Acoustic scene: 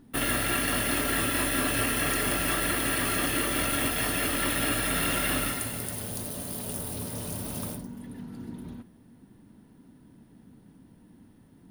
kitchen